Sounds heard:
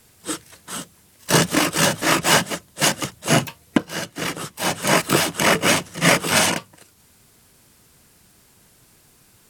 sawing, tools